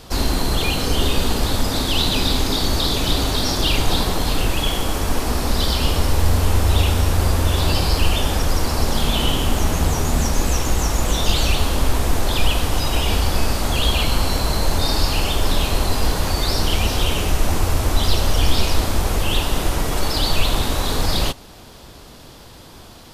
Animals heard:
Black-and-white Warbler, Chestnut-sided Warbler, Eastern Wood pewee, Ovenbird, Red-eyed Vireo, Winter Wren